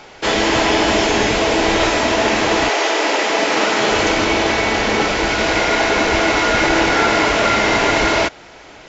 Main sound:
fan